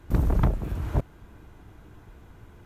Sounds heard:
wind